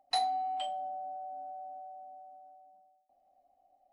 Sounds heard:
doorbell, door, domestic sounds and home sounds, alarm